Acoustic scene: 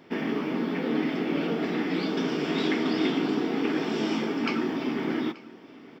park